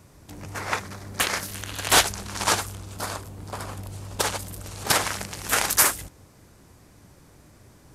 Footsteps on stones & pebbles
A sound effect of a footsteps on stones and pebbles
footstep, pebbles, step, foot, walk